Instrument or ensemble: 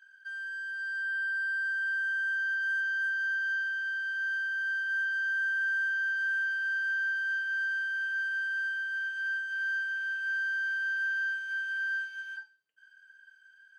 baroque soprano recorder